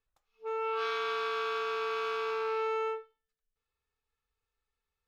Raw audio of of clarinet multiphonic
bizarre, clarinet, crackednotes, effect, multiphonic, rawaudio, rough, splittone